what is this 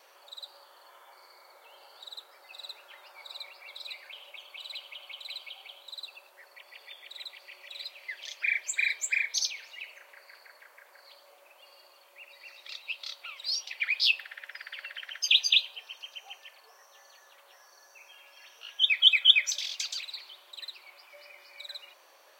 At 04 am with mkh20 on parabola and 2xmkh60 ortf, rana perezi, luscinia megarhincos and crickets.